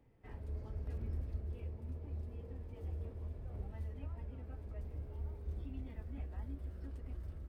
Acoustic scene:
bus